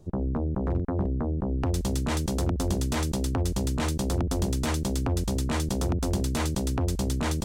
Plays somewhere in Sonic old video games, created in LMMS